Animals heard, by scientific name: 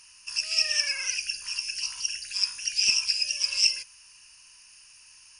Dendropsophus minutus, Dendropsophus nanus, Leptodactylus podicipinus, Physalaemus albonotatus, Scinax fuscovarius